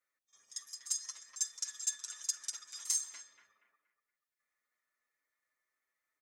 spoon on cup transformation - excited
Transformation 3 of the sound of a spoon stirring in a cup
alert, cup, excited, spoon